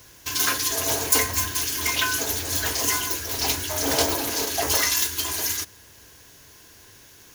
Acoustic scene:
kitchen